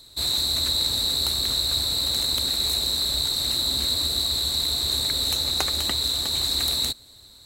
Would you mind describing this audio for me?
Crickets in the beautiful state of Veracruz Mexico
Crickets and Rain drops in the beautiful state of Veracruz Mexico. April 3, 2013 Recorded with my Tascam DR-5